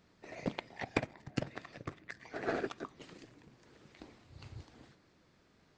Content warning
german shepherd eating dog food